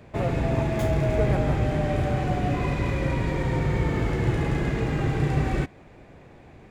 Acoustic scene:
subway